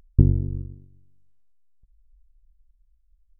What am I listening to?
Percussive Hit 02 09
This sound is part of a series and was originally a recorded finger snap.
percussion, bounce, button, drum, percussive, percussive-hit, filtered, error